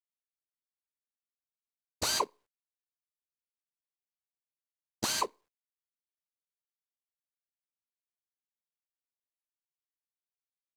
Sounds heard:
drill, power tool, tools